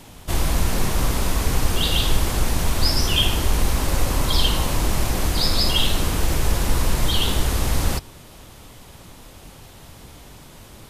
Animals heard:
Red-eyed Vireo